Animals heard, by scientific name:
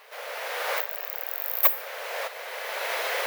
Poecilimon obesus